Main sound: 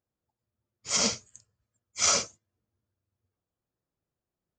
sniff